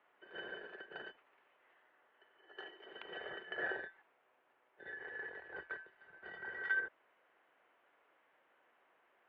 concrete blocks moving1
Concrete blocks moved on top of one another. Sounds like a stone door moved. Use this sound to enter the secret chamber of your pyramid.
Recorded with AKG condenser microphone to M-Audio Delta AP soundcard
effect, stone, concrete-block, grinding